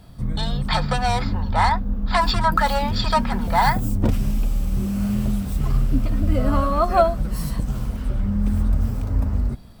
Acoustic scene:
car